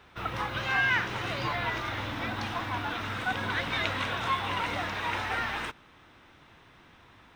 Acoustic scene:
park